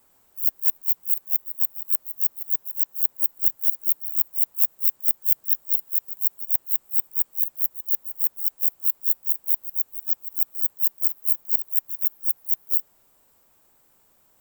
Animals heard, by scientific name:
Zeuneriana abbreviata